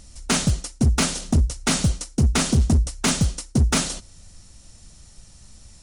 pants loop
loop beat drum
drum, loop